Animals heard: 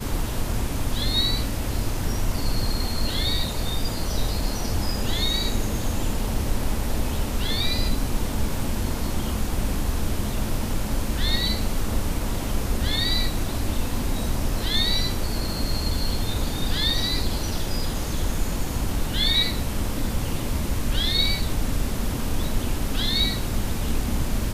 Hermit Thrush, Ovenbird, Red-eyed Vireo, Winter Wren